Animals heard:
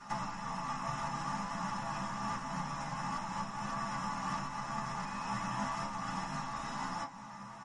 Hermit Thrush, Winter Wren